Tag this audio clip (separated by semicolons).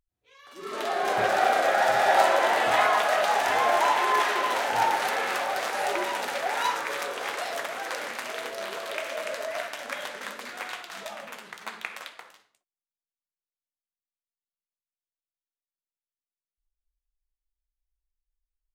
adults; group; rowdy; audience; crowd; applause; cheering; clapping